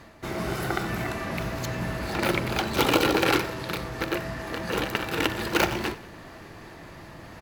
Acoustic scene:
cafe